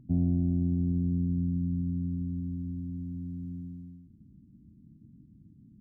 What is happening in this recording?
C S P-Bass pick F2
One in a collection of notes from my old Fender P-Bass. These are played with a pick, the strings are old, the bass is all funny and there is some buzzing and whatever else including the fact that I tried to re-wire it and while it works somehow the volume and tone knobs don't. Anyway this is a crappy Fender P-Bass of unknown origins through an equally crappy MP105 pre-amp directly into an Apogee Duet. Recorded and edited with Reason. The filename will tell you what note each one is.
fender, bass, old, precision, notes, pick, multi-sample